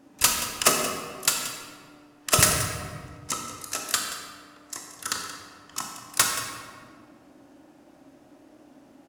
The coin-tray from an old coin-operated washing machine being pressed in. Series of instances.
slot-loaded, dryer, washing-machine, tray